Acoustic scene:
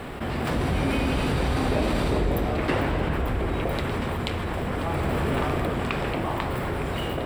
subway station